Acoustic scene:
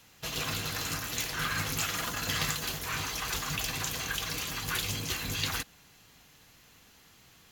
kitchen